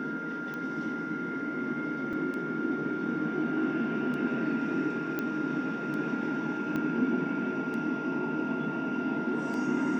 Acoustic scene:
subway